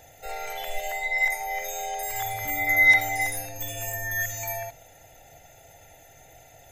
magical-background
Original effects were reversed, pitch-shifted, slowed down etc.. Used as background for a production of A Midsummers Night Dream.
background, dreamlike, magic, sparkly